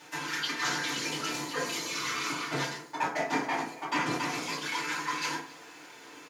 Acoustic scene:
kitchen